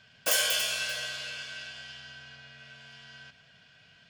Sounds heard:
hi-hat, cymbal, percussion, musical instrument, music